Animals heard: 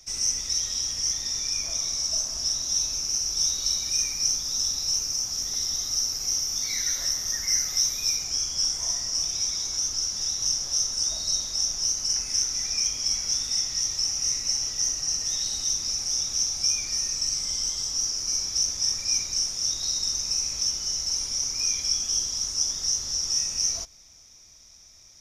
Black-faced Antthrush, Black-tailed Trogon, Buff-throated Woodcreeper, Hauxwell's Thrush, Piratic Flycatcher, Pygmy Antwren, Spot-winged Antshrike, Thrush-like Wren